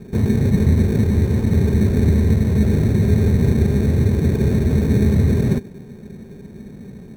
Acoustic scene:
car